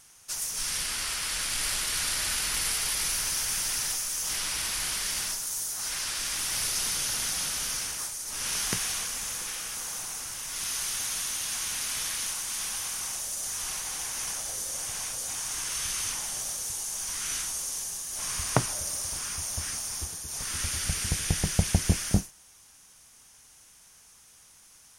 Balloon Deflate Long 3
Recorded as part of a collection of sounds created by manipulating a balloon.